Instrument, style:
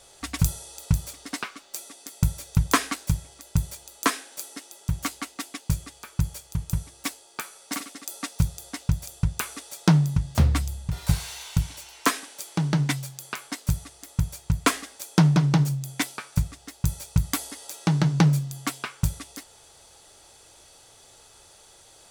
drum kit, rock